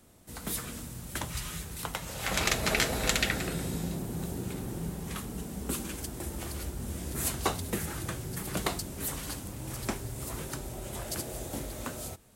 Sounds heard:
footsteps, window open close